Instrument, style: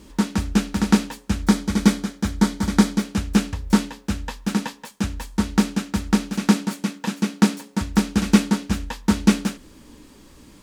drum kit, latin